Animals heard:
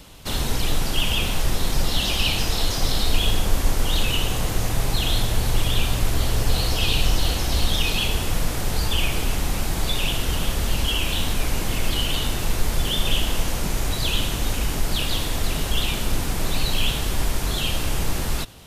Ovenbird, Red-eyed Vireo